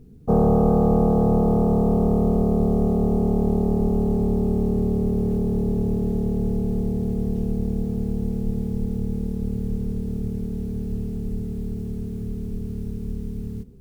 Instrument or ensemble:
grand piano